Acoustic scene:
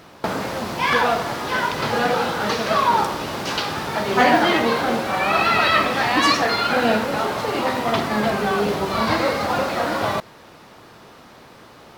park